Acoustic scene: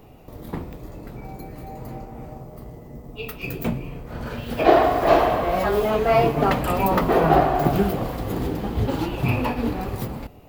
elevator